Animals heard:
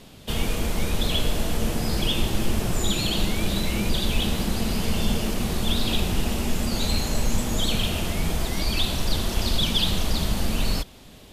Black-and-white Warbler, Brown Creeper, Ovenbird, Red-eyed Vireo, Tufted Titmouse, Yellow-rumped Warbler